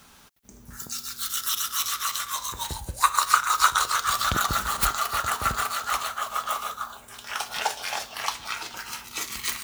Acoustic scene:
restroom